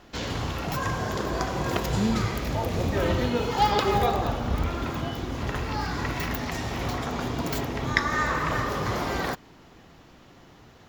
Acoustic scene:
crowded indoor